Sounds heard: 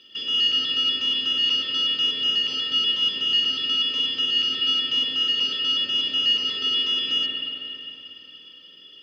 alarm